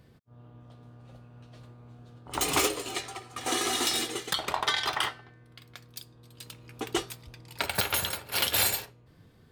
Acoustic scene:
kitchen